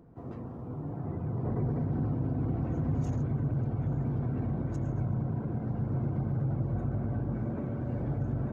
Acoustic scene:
bus